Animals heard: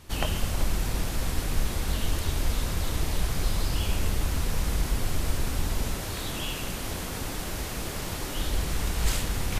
Ovenbird, Red-eyed Vireo